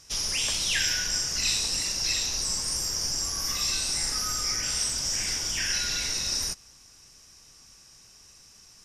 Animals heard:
Cobalt-winged Parakeet, Collared Trogon, Screaming Piha